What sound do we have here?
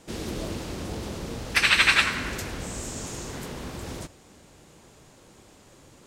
Wren in the evening
Sorry about this, but it is just too tempting to upload more of our
"neighbour". The poor man is still singing to attract a mate, this time
in the evening. AT 835 ST, Quadmic preamp into iriver ihp-120.